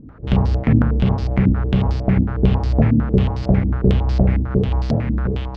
DOIZY HADRIEN 2018 2019 FrenchTechnO
Tonight, your best mate got you tickets for a wicked party in the woods. There's a new French musician playing. You try to get into it...
I am still far from being a musician but I tried to emulate the kind of music I used to like. I combined three "synthetic" sounds I generated thanks to Audacity. First, a rhythm track made from a cow bell sound at a 184 bpm tempo and 6 pulses by beat. The pitch is pretty low to avoid to keep the bell sound. Then I added another low-pitch sinusoidal sound with a Paulstretch effet for the bass. And finally, I used a distortion effect ( hard overdrive) on a higher-pitch sound to get this result.
Code typologie de Schaeffer : X ''
Masse : Sons "cannelés"
Timbre harmonique : sombre
Grain : plutôt lisse
Allure : vibrato sur un des sons.
Dynamique : attaque abrupte
Profil mélodique : variations scalaires et serpentines
trance, techno, club, rave